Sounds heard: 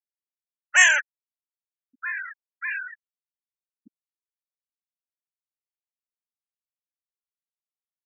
bird, wild animals, animal